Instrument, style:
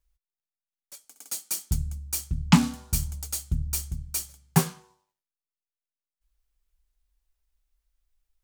drum kit, hiphop